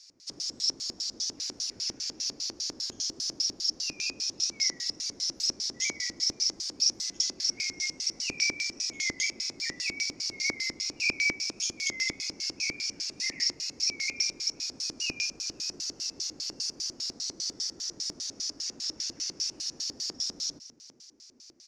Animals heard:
Black-faced Antthrush, Buff-breasted Wren, Hauxwell's Thrush